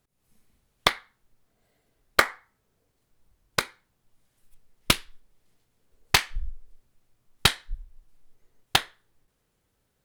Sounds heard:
clapping, hands